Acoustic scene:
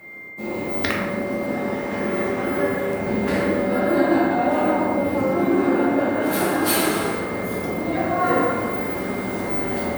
cafe